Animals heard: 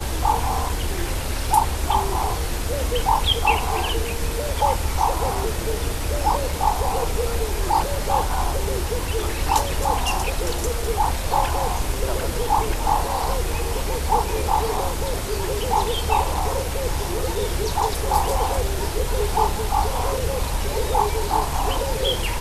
Ring-necked Dove